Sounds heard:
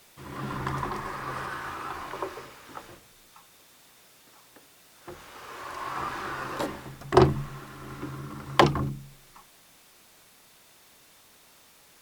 sliding door, door, domestic sounds and home sounds